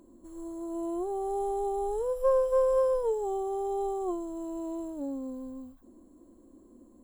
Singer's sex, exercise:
female, arpeggios